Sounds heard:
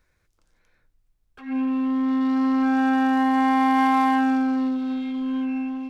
wind instrument and woodwind instrument, musical instrument, music